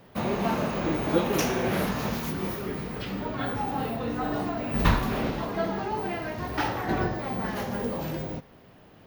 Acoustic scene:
cafe